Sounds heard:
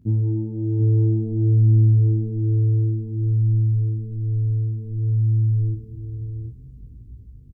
bass guitar, guitar, plucked string instrument, musical instrument, music